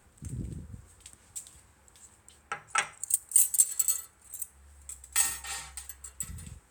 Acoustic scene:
kitchen